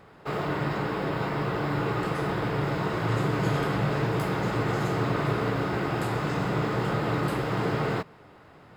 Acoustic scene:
elevator